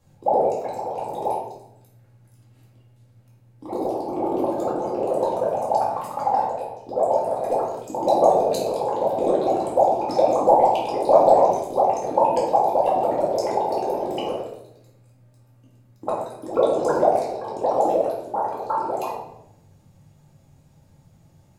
water blups
babbling, gurgle, liquid